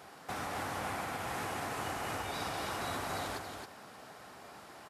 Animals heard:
Ovenbird